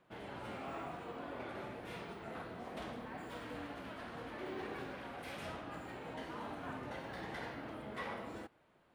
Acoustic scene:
crowded indoor